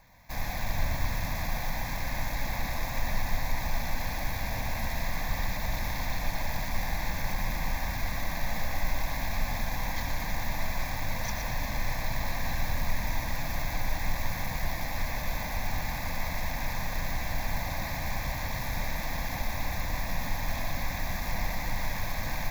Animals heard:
Hawaii Amakihi, House Finch